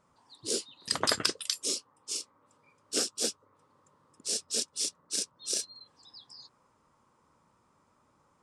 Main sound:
sniff